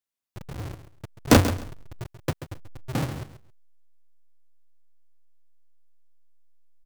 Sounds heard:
bicycle, vehicle